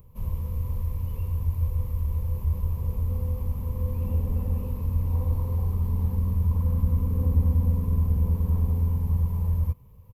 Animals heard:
Great Crested Flycatcher